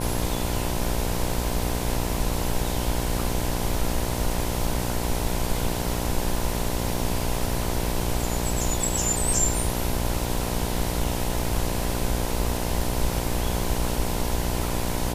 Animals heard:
Black-throated Green Warbler, Blackburnian Warbler